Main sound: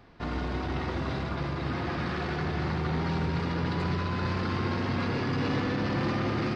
truck